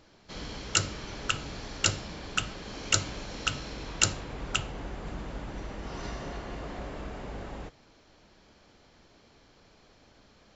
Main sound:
valve